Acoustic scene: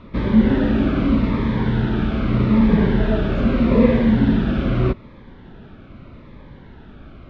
cafe